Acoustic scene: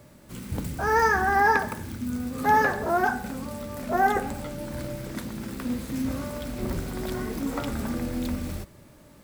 restaurant